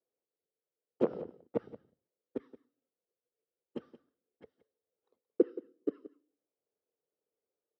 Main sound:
cough